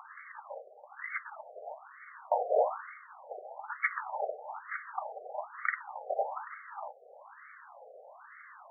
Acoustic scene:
kitchen